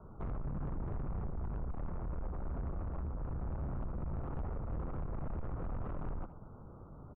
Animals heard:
Eastern Wood pewee, Hermit Thrush